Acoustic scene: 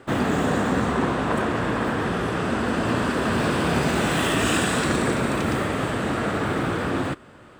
street